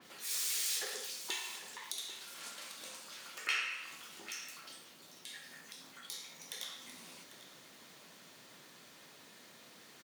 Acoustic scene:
restroom